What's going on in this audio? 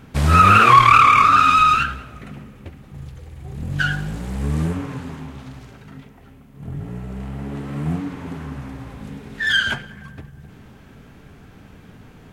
Henkilöauto, jarrutuksia, jarrutus / A car braking, screechy brakings on asphalt, Saab Gli, a 1984 model
Saab 900 Gli, vm 1984. Kirskuvia jarrutuksia asfaltilla.
Paikka/Place: Suomi / Finland / Vihti
Aika/Date: 06.03.1984
Auto, Autoilu, Autot, Brakes, Cars, Field-Recording, Finland, Finnish-Broadcasting-Company, Jarrut, Motoring, Soundfx, Suomi, Tehosteet, Yle, Yleisradio